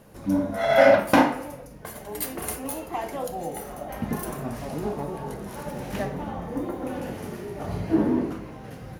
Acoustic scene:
restaurant